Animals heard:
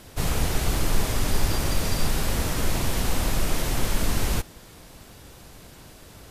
Yellow-rumped Warbler